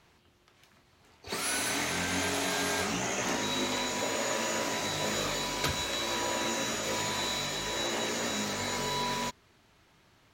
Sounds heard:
vacuum cleaner